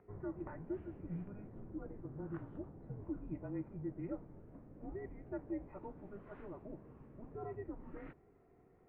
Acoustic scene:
car